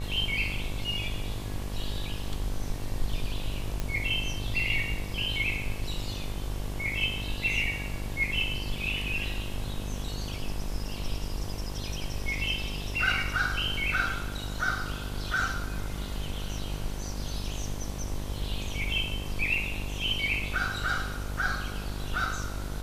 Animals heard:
American Crow, American Robin, Eastern Kingbird, Red-eyed Vireo